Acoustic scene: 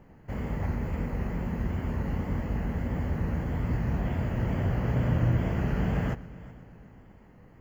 street